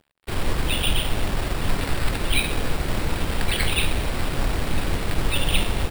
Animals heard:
Red-eyed Vireo